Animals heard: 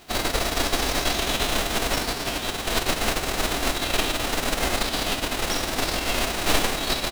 Black-throated Blue Warbler, Hairy Woodpecker, Red-eyed Vireo